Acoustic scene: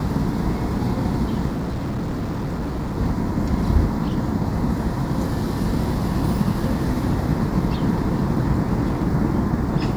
residential area